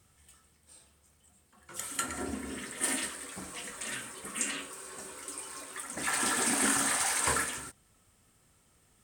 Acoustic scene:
restroom